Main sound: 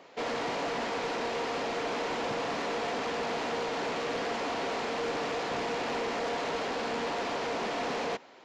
fan